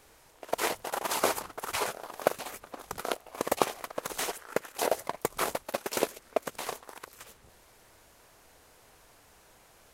Walking in snow.
field-recording, footsteps, snow